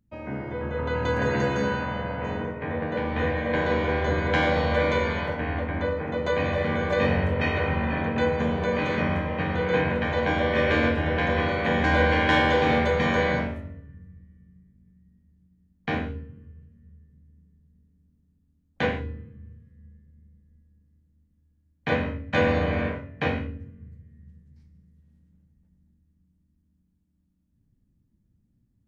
Upright Piano Dark Random 3
Playing around trying to make dark atmospheres with an upright piano. Recorded with RODE NT4 XY-stereo microphone going into MOTU Ultralite MK3.
piano, dark, experimental, upright, small-room, Rode-NT4, xy-stereo, improvisation, close-mic